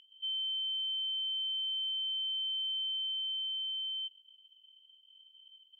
Ear Ringing Sound what you get if you are damaging your ear or just heard a loud sound or strong explosion. consistent monotone. made using software.